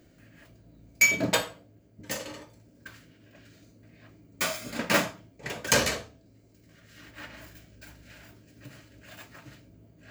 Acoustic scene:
kitchen